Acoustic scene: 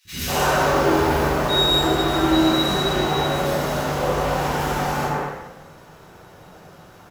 subway station